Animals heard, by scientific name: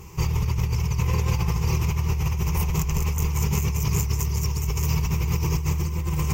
Tettigonia cantans